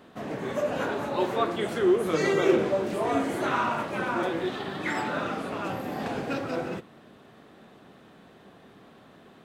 Cards at Student Canteen (surround ambience)
Surround ambience recording of students sitting outside the canteen talking and playing cards. Recorded in the Piazza (University of Pretoria student centre) using double MS. Sennheiser MKH40 on rear and front Mid, and Sennheiser MKH30 on shared Side, decoded into a 5.1 mix.